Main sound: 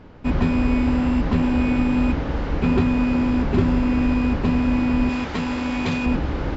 slide rail